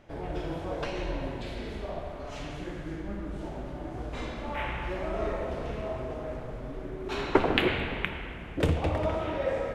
Lyon Ambience Salle de billard
Stereo recording (sorry, compressed recording). Billiards place in Lyon (France).
pool, ambience, snooker, crowd